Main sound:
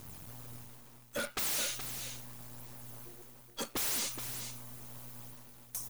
sneeze